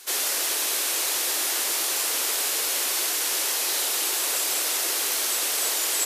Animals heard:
Golden-crowned Kinglet